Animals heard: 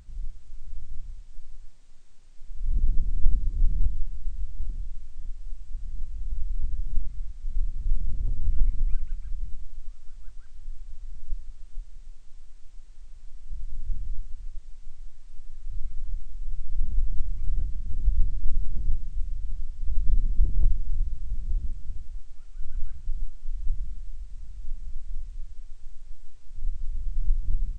Band-rumped Storm-Petrel